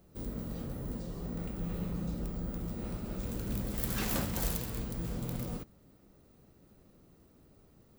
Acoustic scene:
elevator